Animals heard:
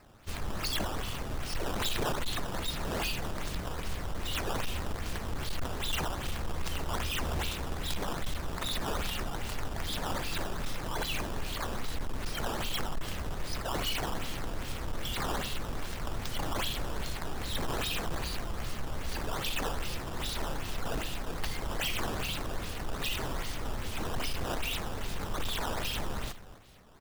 Black-throated Blue Warbler, Eastern Wood pewee, Red-eyed Vireo